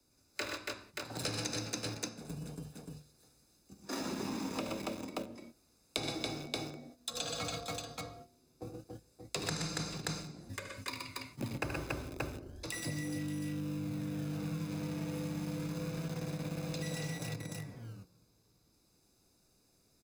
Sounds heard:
door open close, microwave, wardrobe drawer open close